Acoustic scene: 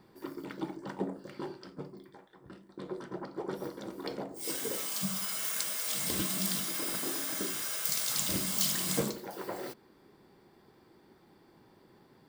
restroom